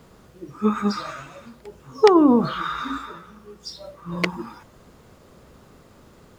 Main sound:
sigh